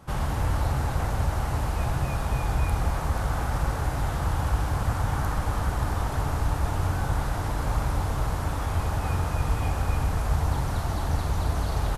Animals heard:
Tufted Titmouse